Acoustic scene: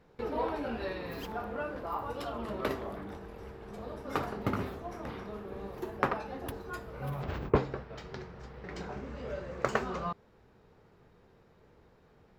restaurant